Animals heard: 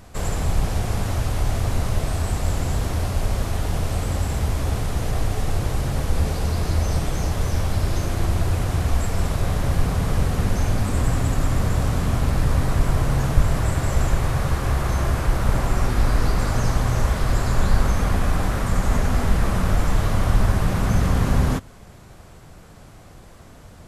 Black-capped Chickadee